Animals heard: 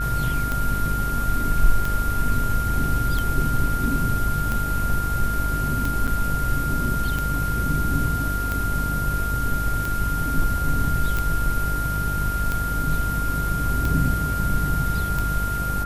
Gray-crowned Rosy-Finch